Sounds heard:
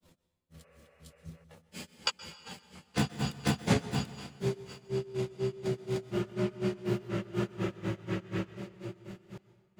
cutlery dishes, microwave